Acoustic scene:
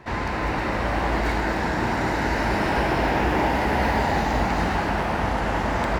street